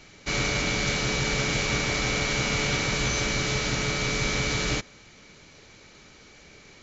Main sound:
pump